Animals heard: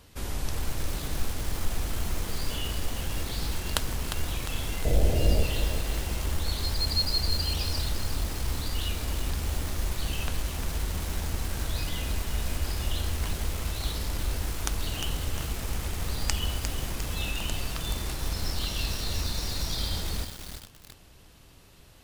Hermit Thrush, Ovenbird, Red-breasted Nuthatch, Red-eyed Vireo, Yellow-rumped Warbler